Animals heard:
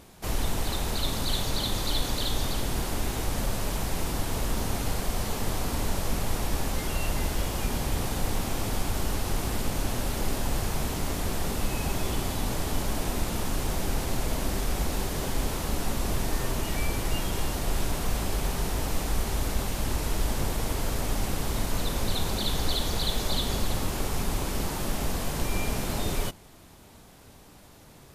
Hermit Thrush, Ovenbird